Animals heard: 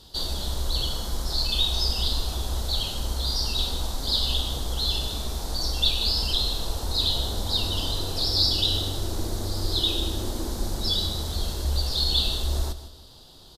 Red-eyed Vireo